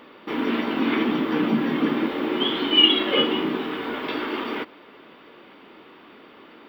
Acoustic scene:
park